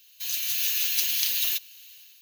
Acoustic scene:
restroom